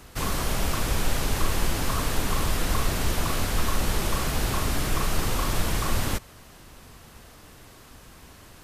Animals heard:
Eastern Chipmunk